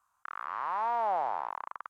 Ow Squelch 1
A Short psy squelch made with TAL-Noisemaker and TAL Filter 2, free vst's.
digital, effect, psychedelic, psytrance, sci-fi, sfx, sound-design